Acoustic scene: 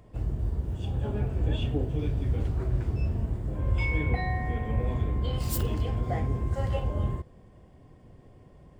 crowded indoor